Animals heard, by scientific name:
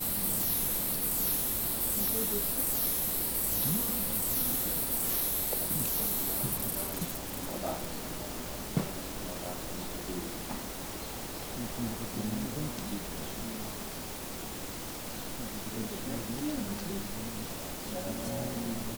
Stenobothrus lineatus